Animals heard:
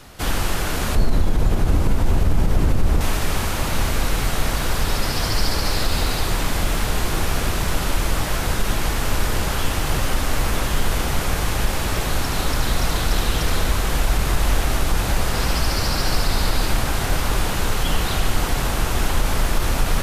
Eastern Wood pewee, Ovenbird, Pine Warbler, Red-eyed Vireo